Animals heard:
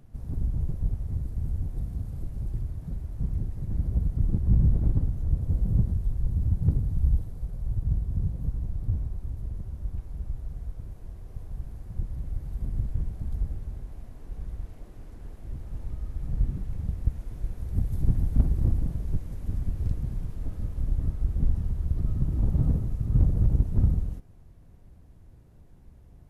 Canada Goose